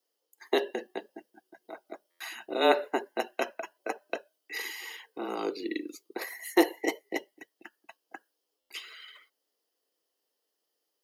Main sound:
laughter